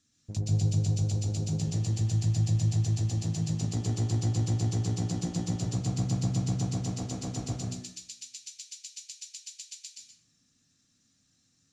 The sound of beating and ticking. Made to give some tension to your scenes.